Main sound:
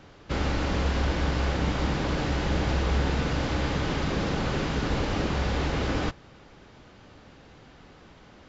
fan